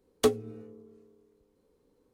Brush hit on guitar